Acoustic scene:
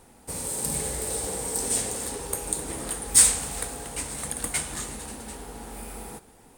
elevator